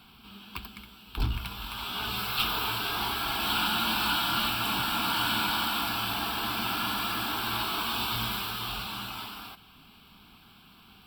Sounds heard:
door open close, keyboard typing, vacuum cleaner